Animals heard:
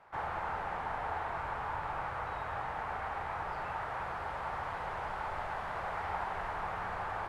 Gray Catbird